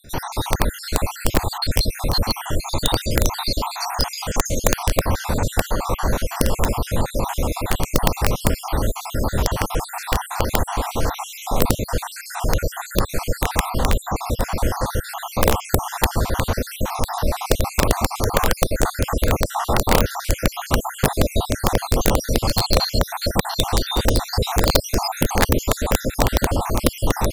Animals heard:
Winter Wren